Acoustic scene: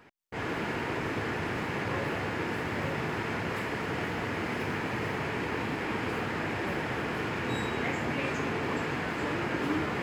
subway station